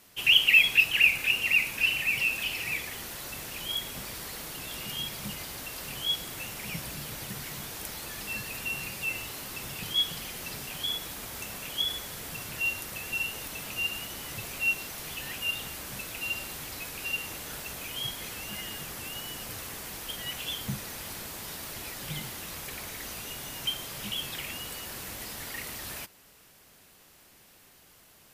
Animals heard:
White-browed Robin-Chat